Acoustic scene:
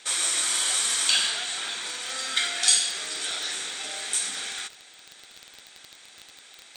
cafe